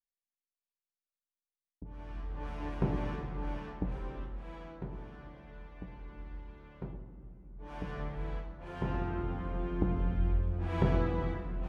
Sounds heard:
brass instrument, musical instrument, music